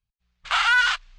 shocked duck
quack, shocked